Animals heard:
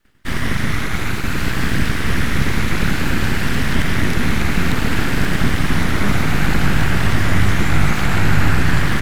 Blackburnian Warbler